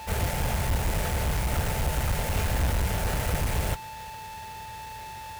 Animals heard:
Eastern Wood pewee